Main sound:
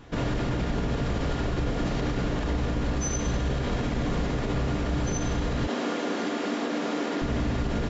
fan